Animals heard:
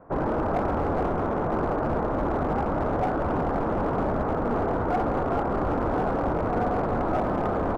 Buff-throated Saltator